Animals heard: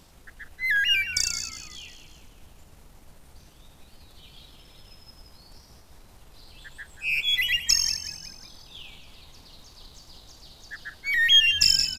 Black-and-white Warbler, Black-throated Green Warbler, Ovenbird, Red-eyed Vireo, Veery, Wood Thrush